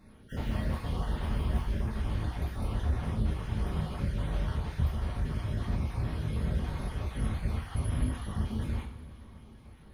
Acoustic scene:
street